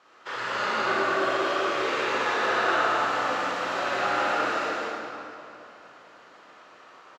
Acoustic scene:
restaurant